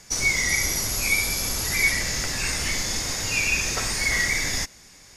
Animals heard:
Cinnamon-throated Woodcreeper, White-necked Thrush